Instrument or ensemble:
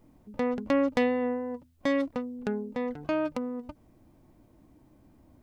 acoustic guitar